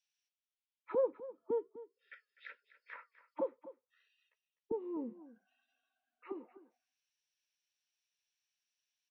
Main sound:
sniff